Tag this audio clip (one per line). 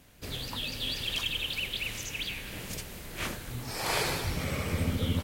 Soundfx
Wild-Animals
Yle